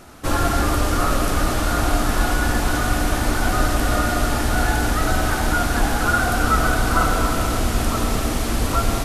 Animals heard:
Canada Goose